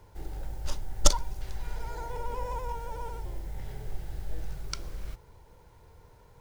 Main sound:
mosquito